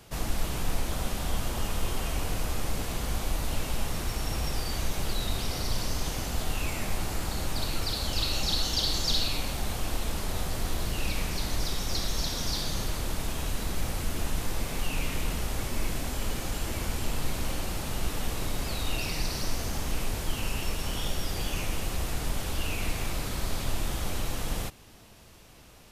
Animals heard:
Black-throated Blue Warbler, Black-throated Green Warbler, Blackburnian Warbler, Ovenbird, Scarlet Tanager, Veery